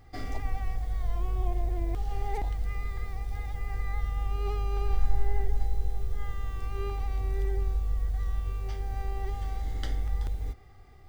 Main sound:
mosquito